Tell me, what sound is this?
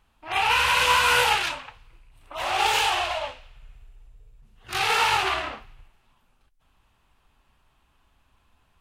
Voice elephant
ethnic, elephant, dong, bell, clang, slon, ring, voice, brass, ding, chime